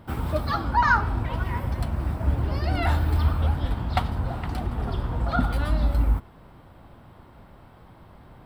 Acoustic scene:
park